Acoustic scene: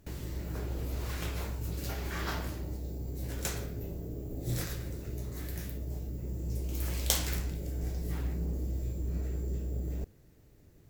elevator